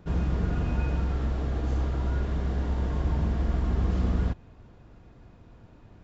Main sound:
fan